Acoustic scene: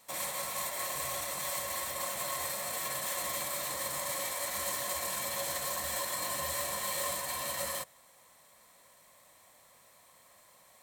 restroom